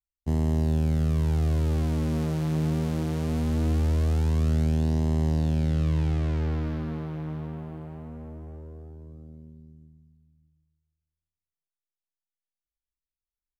Gakken with phaser 0.5 minute drone
These samples come from a Gakken SX-150, a small analogue synthesizer kit that was released in Japan 2008 as part of the Gakken hobby magazine series. The synth became very popular also outside of Japan, mainly because it's a low-cost analogue synth with a great sound that offers lots of possibilities for circuit benders.
sound, kit, sx-150, noise, japan, electronic, synth, analog, hardware, gakken, toy